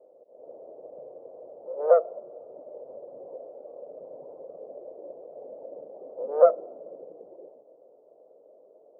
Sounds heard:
fowl, livestock and farm animals and working animals, animal